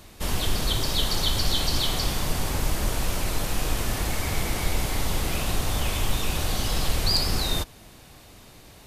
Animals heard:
American Robin, Eastern Wood pewee, Ovenbird, Scarlet Tanager